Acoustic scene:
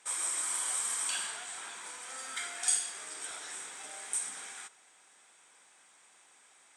cafe